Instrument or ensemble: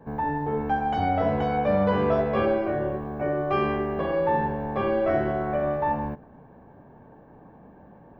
solo piano